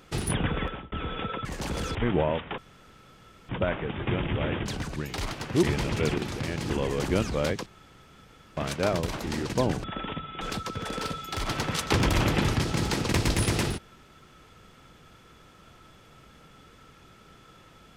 Homey with Gunfire
This is Homey and his phone at the gunfight with gunfire from alienbomb and telephone sounds from petaj.
ringtone, phone, voice-over, voice, male